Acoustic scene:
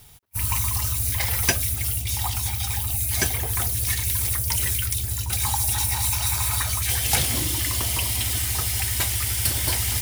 kitchen